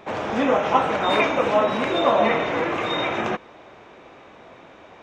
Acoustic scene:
subway station